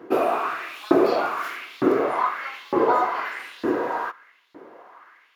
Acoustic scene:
subway